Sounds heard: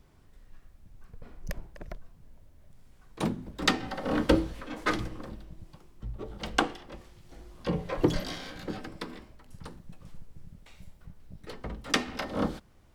door, domestic sounds and home sounds